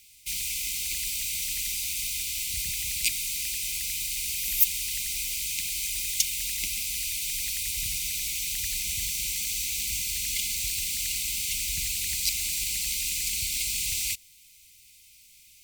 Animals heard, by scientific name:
Poecilimon thoracicus